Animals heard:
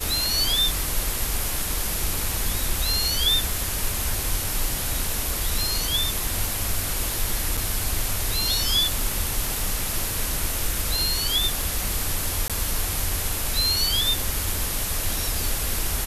Hawaii Amakihi